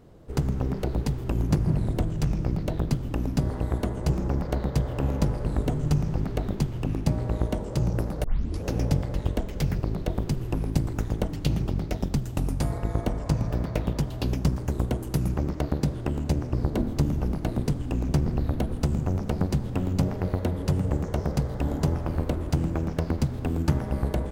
An extension to a previous track I uploaded. The battle has begun but the war isn't over yet. You can hear some congas (African drums) in the background as well.
Made using FL Studio and mostly using reFX Nexus-plugin